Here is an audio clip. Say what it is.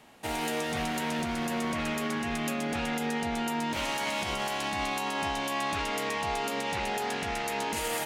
Run Under The Sun
One of my older tracks from 2009 :) It's a 3-minute long inspirational experience showing the feeling of someone running to their dream!
action, dynamic, easy, fast, inspiration, light, race, rock, under, walk